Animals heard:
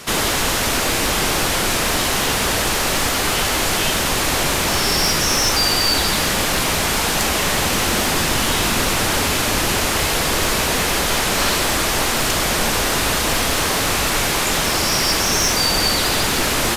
Black-throated Green Warbler